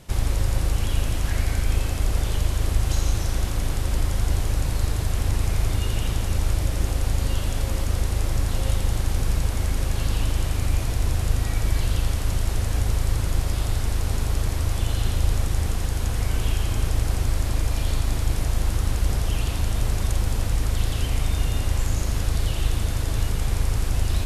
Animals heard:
Red-eyed Vireo, unidentified bird